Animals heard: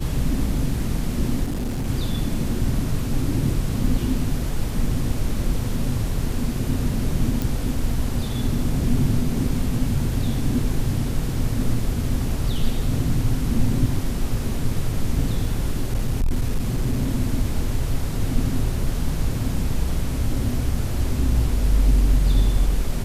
Blue-headed Vireo